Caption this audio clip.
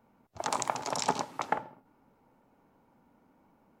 dice24shuffle
Dice sounds I made for my new game.
dice, roll, shuffle, rolling, stones, die